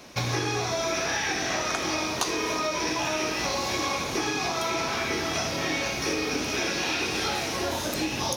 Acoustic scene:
restaurant